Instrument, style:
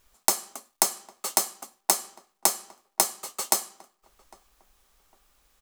drum kit, hiphop